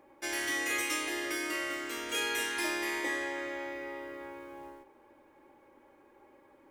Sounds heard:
harp, musical instrument, music